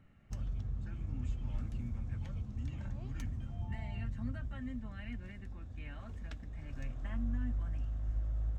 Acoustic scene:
car